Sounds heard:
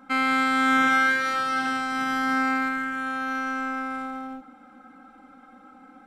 bowed string instrument, musical instrument, music